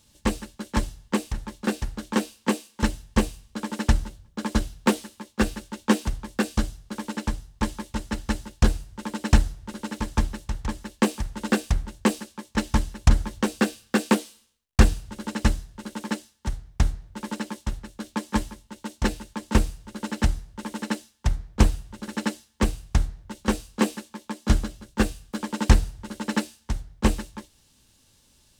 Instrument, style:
drum kit, jazz